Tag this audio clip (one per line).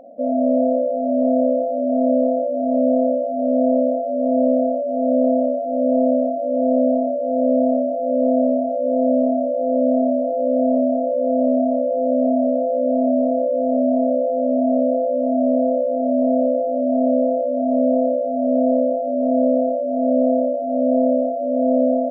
background
loop
experimental
sweet
ambient
electronic
pythagorean